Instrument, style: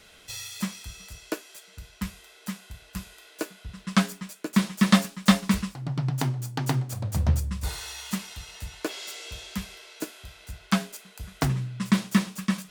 drum kit, latin